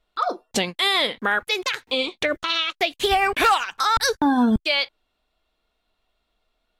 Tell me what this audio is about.
(The Po-33 splits one sound file into a kit of 16 sounds. Hence why a sample pack /kit as a single sound like this is appreciated)
I wanted to do a sort of vocal chop in a melodic way where each sound would fit in accordance to the Po's minor scale. So pad 5 would be a note of "A", pad 6 a "B" etc... So vocals could be played like a piano but having different core sounds/sample.
The kit was supposed to be in Aminor. But this project failed miserably so this is just a random vocal kit :'(
Sounds used in order of play:
Some processing was done to normalise and there may be some autotune on some samples.
Hope you enjoy :)